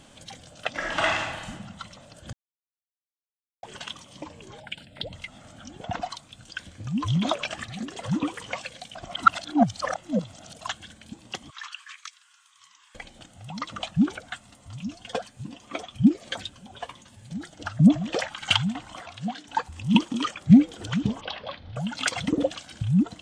ELEMENTS WATER 02 Phasin-bubbles
Sound created for the Earth+Wind+Fire+Water contest
recordings of some water bubbles running smoothly
varying pitch and time, equalisation, panning and presence to each one
a bandpass filter was used fo the entire group
Then gently phased for add that liquid deepness feeling.
Small amount of delay and a touch of reverb.
Planned as a score sequence, is an ttempt to recreate
an immersion in a liquid world (like the Earth ; )
bubbles, underwater, liquid, fx, water, immersion